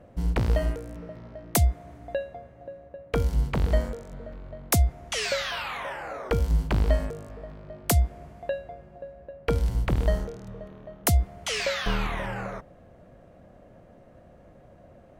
loop no4
Loop with a lot of reverb. cheers :)
delay, electronic, loop, melody, reverb, synth, synthesizer, wavetable